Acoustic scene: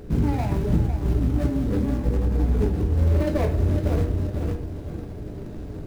car